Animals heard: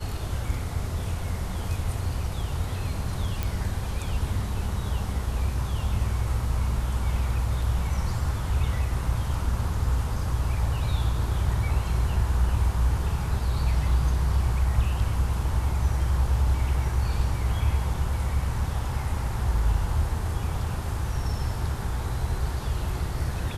Brown-headed Cowbird, Gray Catbird, Northern Cardinal